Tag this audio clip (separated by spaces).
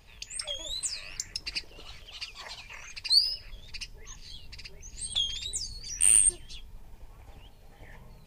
birds field-recording donana nature summer